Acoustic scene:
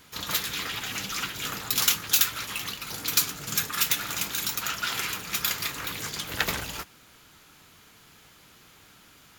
kitchen